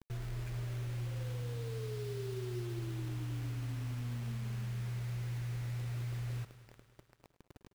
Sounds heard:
domestic sounds and home sounds